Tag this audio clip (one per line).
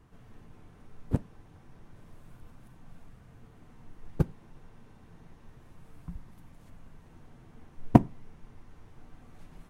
thumps
thud
plop
thump
fall